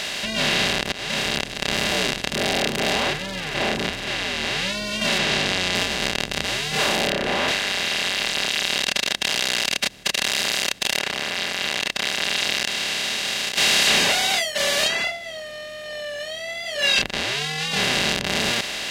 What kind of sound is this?
Cloudlab-200t-V1.2 for Reaktor-6 is a software emulation of the Buchla-200-and-200e-modular-system.
Emulation, 200t, That, 2, Native, Reaktor, Cloudlab, Instruments, Runs, 6, Buchla, V1, Software